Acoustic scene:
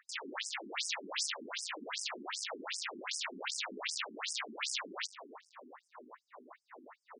street